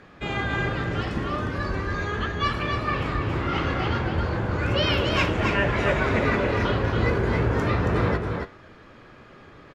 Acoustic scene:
residential area